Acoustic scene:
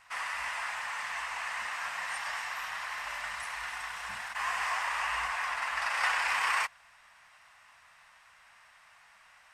street